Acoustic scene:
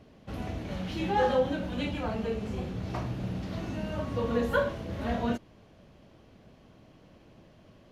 cafe